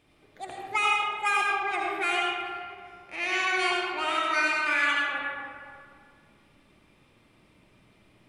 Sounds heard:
speech, human voice